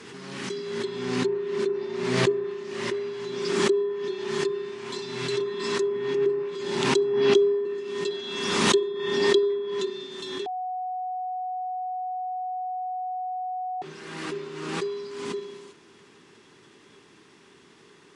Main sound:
lawn mower